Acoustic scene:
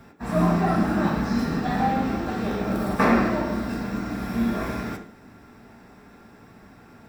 cafe